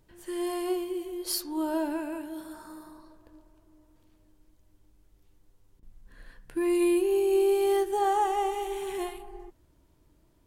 simple female vocal "we enter this world breathing"
Me singing "we enter this world breathing". Compression, eq adjustments and reverb added. 90bpm 4/4 time.
Thank you for remembering to credit to Katarina Rose in your song/project description. Just write "vocal sample by Katarina Rose" in the project description. It's as easy as that!
Recorded in Ardour, using a t.bone sct-2000 tube mic, and edirol ua-4fx recording interface. Added compression, reverb, and eq adjustments. Any squeaking sounds present are only on the streamed version; the downloadable clip is high quality and squeak-free.
calm, female, quiet, singing, vocal